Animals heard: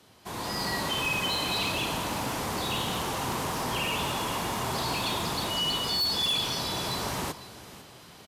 Eastern Wood pewee, Hermit Thrush, Ovenbird, Red-eyed Vireo